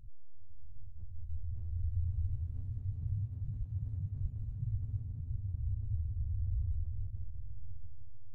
Bassy rumble, sounds almost like the earth moving or a distant explosion.
ambient, dirge, soundscape, dark, pad